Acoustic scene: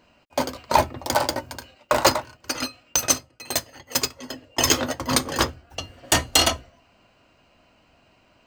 kitchen